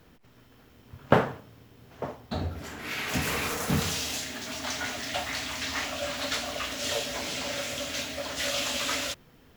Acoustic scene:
restroom